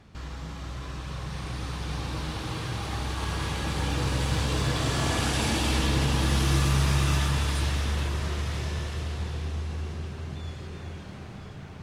Log Truck Pass
A log truck drives by on a country highway shortly after a light rain, a slight breeze rustles leaves in the trees. Recorded with an SM-57.
country-highway, drive-by, log-truck